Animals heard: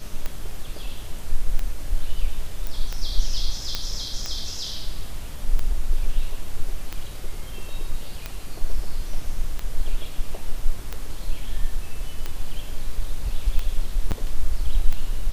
Black-throated Blue Warbler, Hermit Thrush, Ovenbird, Red-eyed Vireo